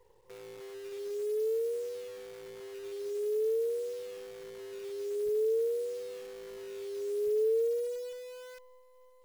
I made a sort of ringing sample in Adobe Audition, then applied an echo effect to it.